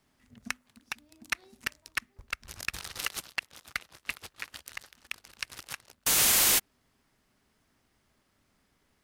French students from La Roche des Gr&es; school, Messac used MySounds to create this composition.